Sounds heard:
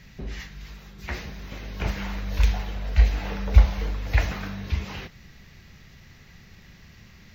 door open close, footsteps